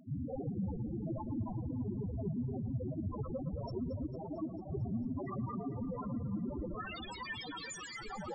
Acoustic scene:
park